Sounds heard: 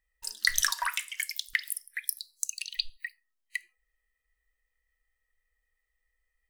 raindrop, drip, rain, water, liquid